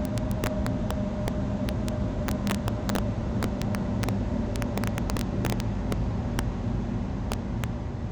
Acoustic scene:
subway